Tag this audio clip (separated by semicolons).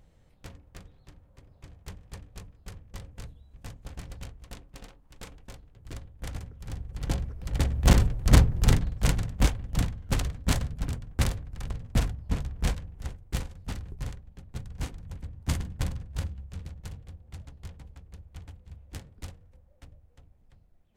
impact; OWI; rattling; plastic; strike; tapping; hit; thud; rattle; tap